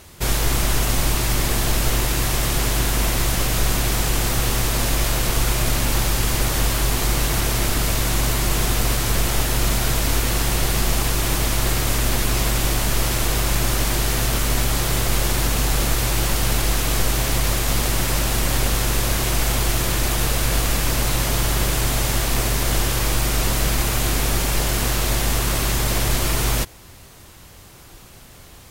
ECU-(A-XX)17+
Engine Starter Iso Synchrone
Engine, Iso, Starter, Synchrone